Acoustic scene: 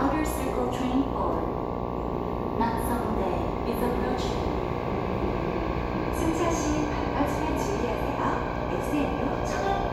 subway station